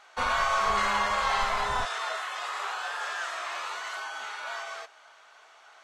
A collection of free sounds that have been mashed together in audacity to create this brutal killing scene